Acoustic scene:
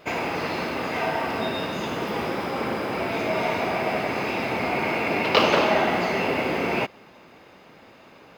subway station